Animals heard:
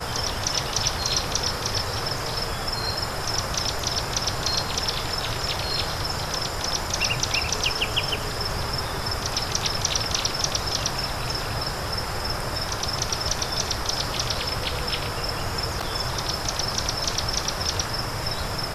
Tawny-flanked Prinia